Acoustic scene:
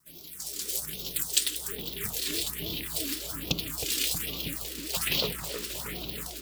kitchen